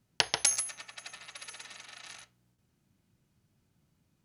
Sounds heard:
coin (dropping), domestic sounds and home sounds